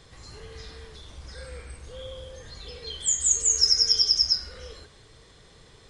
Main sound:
bird chirp